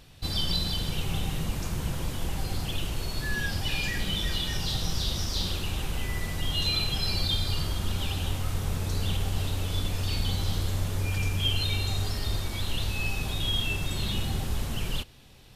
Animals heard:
Hermit Thrush, Ovenbird, Red-eyed Vireo